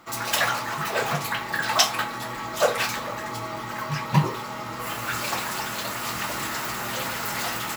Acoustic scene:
restroom